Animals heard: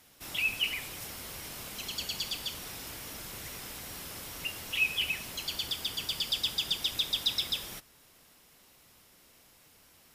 Common Bulbul, Mariqua Sunbird